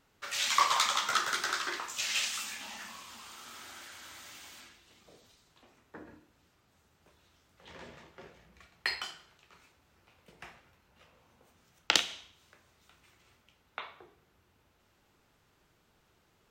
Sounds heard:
running water